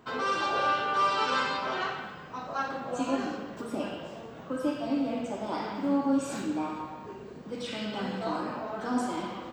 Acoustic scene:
subway station